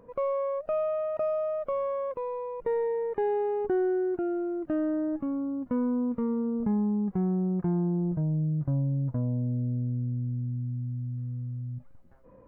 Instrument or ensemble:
electric guitar